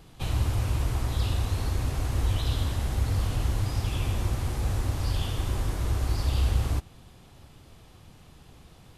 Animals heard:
Red-eyed Vireo